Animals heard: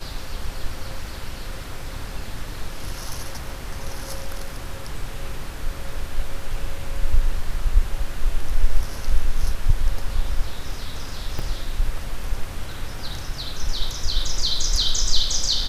Ovenbird